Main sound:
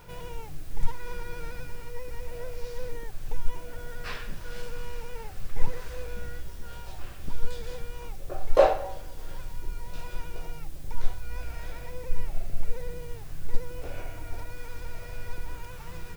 mosquito